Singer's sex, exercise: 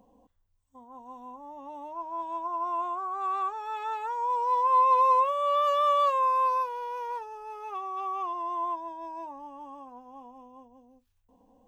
male, scales